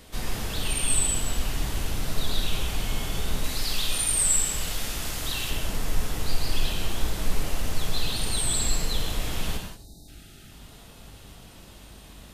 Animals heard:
American Robin, Common Yellowthroat, Eastern Wood pewee, Ovenbird, Red-eyed Vireo